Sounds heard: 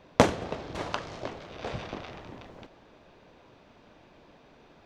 fireworks, explosion